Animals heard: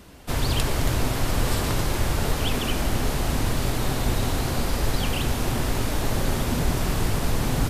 Black-throated Blue Warbler, Red-eyed Vireo